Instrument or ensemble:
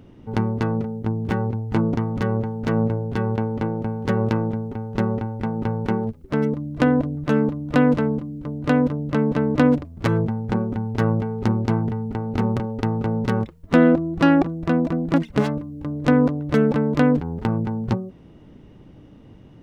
acoustic guitar